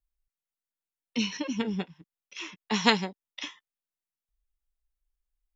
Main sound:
laughter